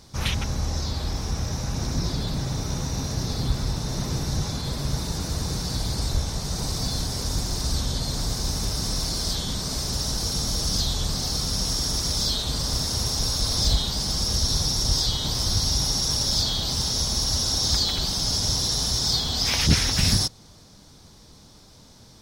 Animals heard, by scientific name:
Neotibicen pruinosus